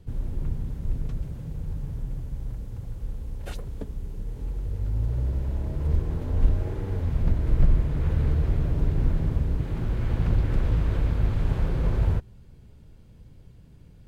Car Toyota interior ride fast stops wet snow bumps street
Car, Toyota, bumps, fast, interior, ride, snow, stops, street, wet